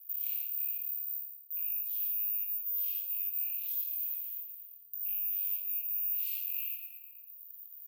Subtle Sweeper-140bpm
sounds, 8-bit, loops, samples, synth, drums, hit, drum, game, music, video, digital, loop, sample, chords, awesome, melody, synthesizer